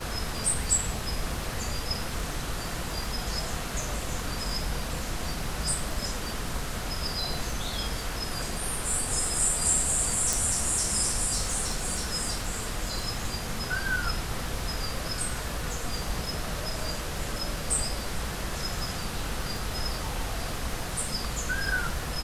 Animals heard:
Long-tailed Manakin, White-eared Ground-Sparrow